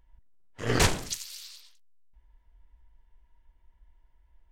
A monster or large animal biting down into flesh